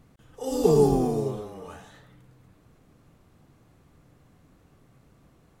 "OOOH" group of males sound
sound of men empathising with someone who has had accident
crowd, pain, sympathy